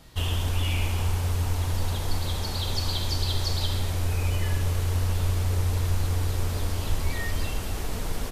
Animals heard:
Ovenbird, Scarlet Tanager, Wood Thrush